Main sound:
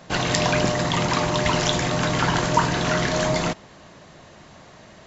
pump